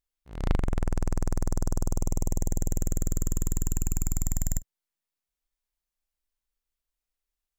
lead bass rise made with Blackbox from arcDev Noise Industries
commnication, fx, scoring, soundeffect, soundesign, synth-noise